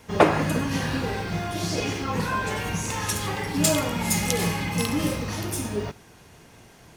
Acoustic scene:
restaurant